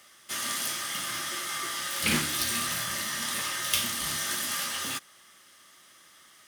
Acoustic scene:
restroom